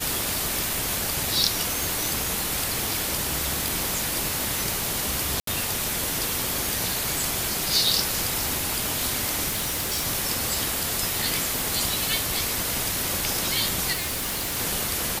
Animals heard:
Red-rumped Swallow